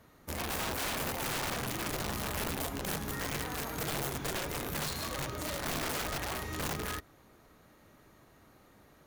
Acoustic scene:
cafe